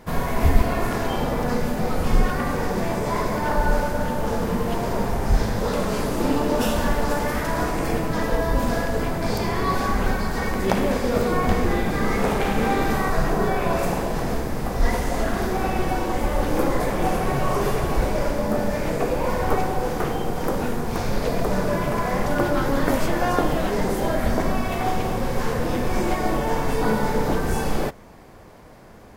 0140 Department store 5
Walking in a supermarket. People walking and talking. Music in the background
20120122
field-recording, footsteps, korea, korean, market, seoul, shop, voice